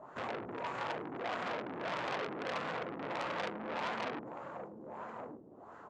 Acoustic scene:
cafe